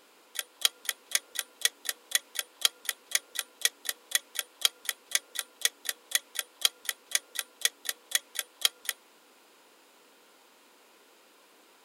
Kitchen Timer
Recording of a kitchen cooking timer. Ticking and then the ringing bell.
Kitchen, Timer, Ding, Bell